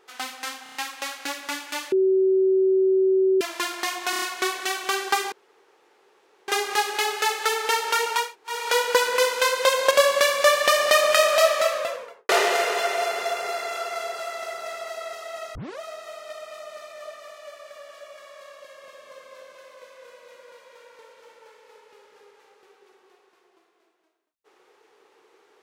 Hyper Saw Riser
sweeping, fx, riser, rising, sweeper